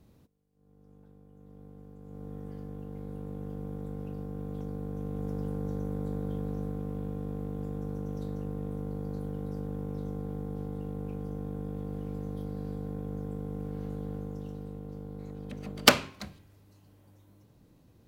humming noise of a vintage Telefunken valve radio, with sound of switching off at the end.
antique, flickr, hum, telefunken, valve-radio